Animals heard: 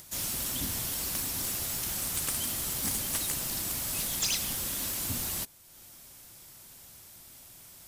White-browed Sparrow-Weaver